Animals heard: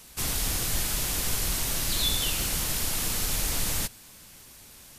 Blue-headed Vireo